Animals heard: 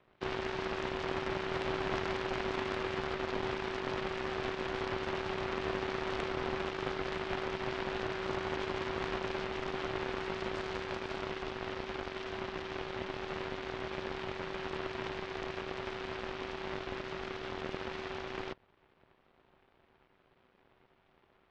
Yellow-rumped Warbler